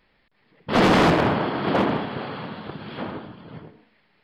An artificial thunder I recorded for one of my projects. I blew my microphone to make this effect and pitched it a bit lower and added a slight reverb in Audacity.
Coincidentally, this is actually recorded on a rainy day. XD
mouth, sfx, sound, rumble, effect, artificial, thunder